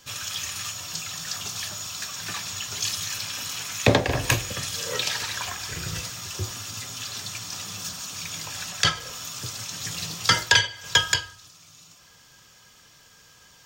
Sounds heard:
cutlery dishes, running water